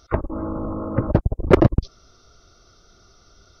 Mic Blocked
You guys are probably wondering why I haven't been posting many sounds for the last month well number one so I can upload a lot of sounds at once and two I have been pretty busy with track and play practice. So now here is a bunch of sounds that were created by me either covering up or bumping my mic which I hope you will enjoy.
Abstract, Blocked, Effect, Field-Recording, Foley, FX, Glitch, Mic, Microphone, Public, School, Technology, White-Noise